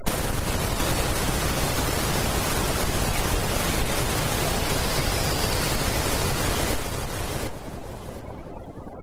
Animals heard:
Hermit Thrush, Orange-crowned Warbler